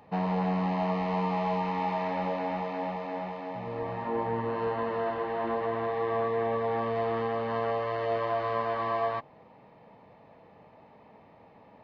For creating this sound I used:
Handmade didgeridoo of pvc tubes
Sound picked by microphone AKJ-XMK03
Effects used in post:
In Guitar Rig 4:
1. Tube compressor
2. AC Box amp